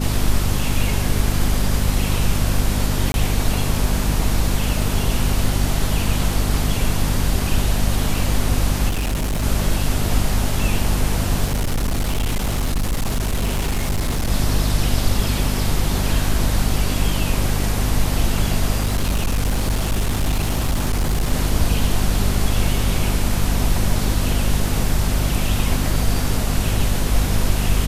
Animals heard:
Ovenbird, Red-eyed Vireo